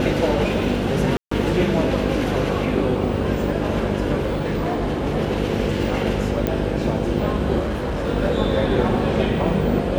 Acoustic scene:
crowded indoor